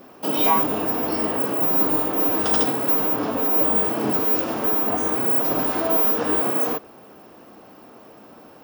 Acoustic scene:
bus